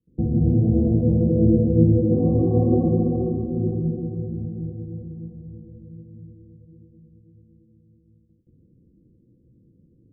femasle voice band filtered sample "low" remix